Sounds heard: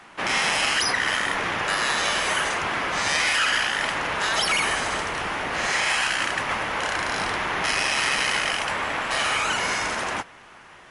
wind